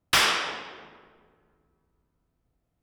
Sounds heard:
clapping, hands